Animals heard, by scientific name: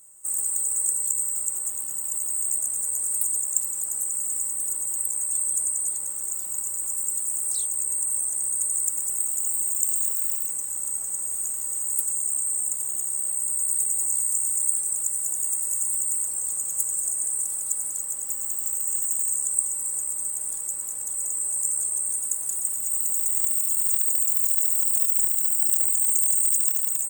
Conocephalus fuscus